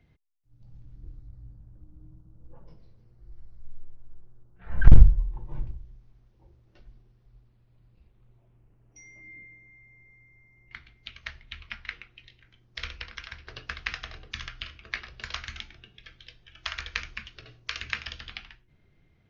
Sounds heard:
keyboard typing, phone ringing, window open close